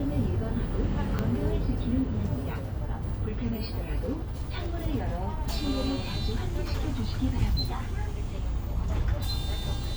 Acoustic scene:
bus